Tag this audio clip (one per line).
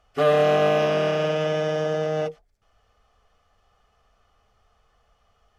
baritone-sax
jazz
sampled-instruments
sax
saxophone
vst
woodwind